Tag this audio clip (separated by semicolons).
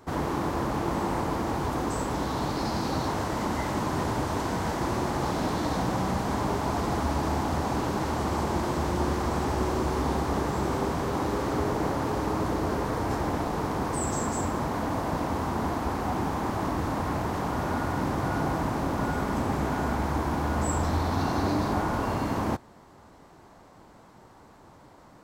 machinery; road; cars; vehicle